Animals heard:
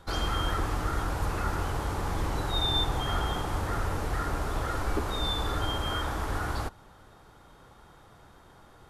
American Crow, Black-capped Chickadee, Yellow Warbler